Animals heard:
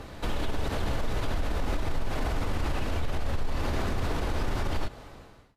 Black-throated Blue Warbler, Ovenbird